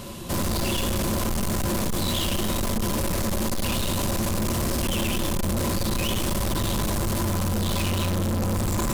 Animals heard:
Black-and-white Warbler, Hermit Thrush, Red-eyed Vireo